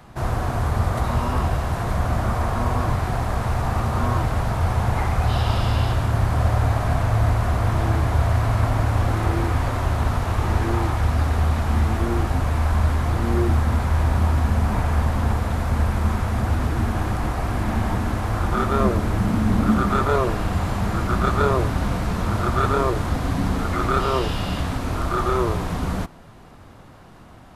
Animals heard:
Red-winged Blackbird